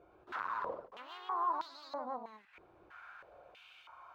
FrankenFurby Snoring
Samples from a FreakenFurby, a circuit-bent Furby toy by Dave Barnes.